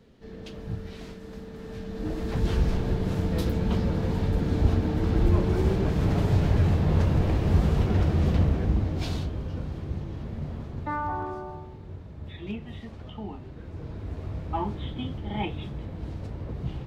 UBahn-Berlin Atmo mit Ansage Schlesisches Tor
Subway Berlin announcement "Schlesisches Tor"
Mono MKH416 SQN Fostex FR2
Subway, Tor, Schlesisches, Berlin, announcement